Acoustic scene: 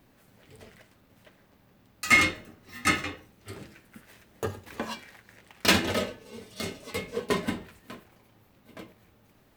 kitchen